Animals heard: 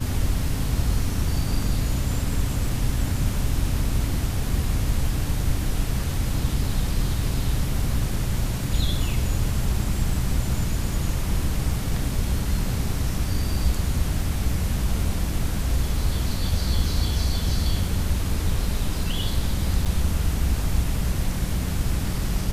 Black-throated Green Warbler, Blue-headed Vireo, Golden-crowned Kinglet, Ovenbird